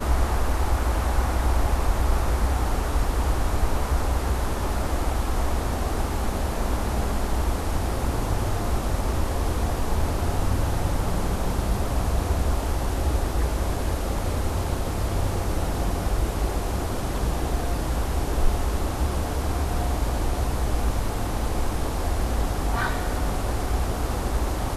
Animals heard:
Snow Goose